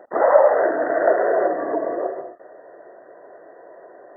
Monster roar 8
A monster roaring.
Source material recorded with either a RØDE Nt-2A or AKG D5S.